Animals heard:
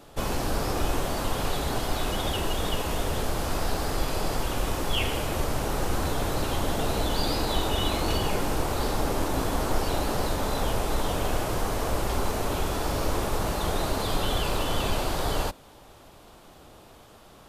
Black-capped Chickadee, Eastern Wood pewee, Pine Warbler, Red-breasted Nuthatch, Red-eyed Vireo, Veery